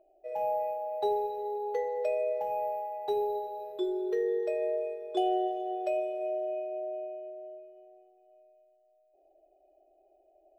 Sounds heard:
mallet percussion, percussion, musical instrument, music